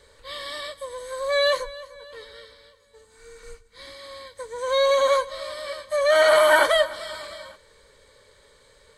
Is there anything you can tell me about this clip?
hurt/scared/tired/: moans, scared breathing
asleep, breathing, Dare-16, female, hurt, moan, moaning, moans, pain, scared, tired